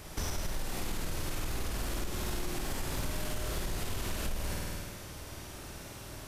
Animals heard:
Black-throated Green Warbler